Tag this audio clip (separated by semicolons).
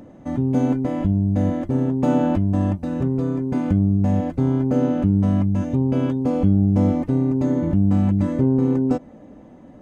Major; Nova; Bossa; 90bpm; SS; C; EMG; Guitar; 89; 9